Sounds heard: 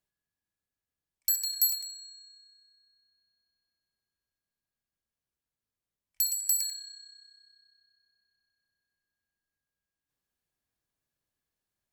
bicycle, vehicle